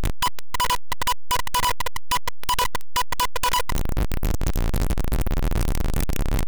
hi pitched rimshot loop